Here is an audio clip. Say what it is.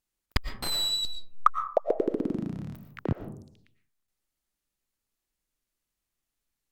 A really strange FM patch that I made on my Nord Modular, he really has a mind of his own.
modular, fm, glitch, synth, nord, funny, noise